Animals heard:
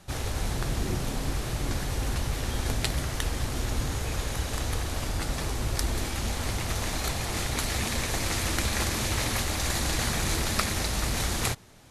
unidentified bird